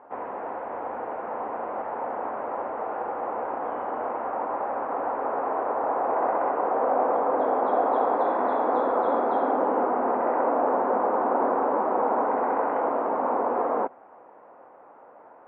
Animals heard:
Blue-headed Vireo, Downy Woodpecker, Ovenbird